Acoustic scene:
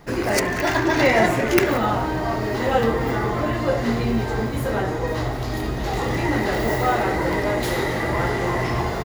cafe